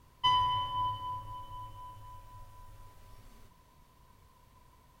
multisample pack of a collection piano toy from the 50's (MICHELSONNE)
toy, michelsonne, collection, piano